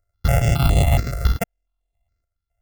crushed drums
A drumloop rendered beyond recognition, angry!
noise, rage